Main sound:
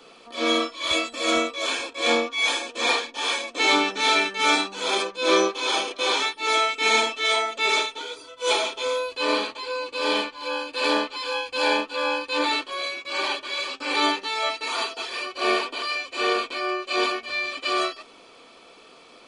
violin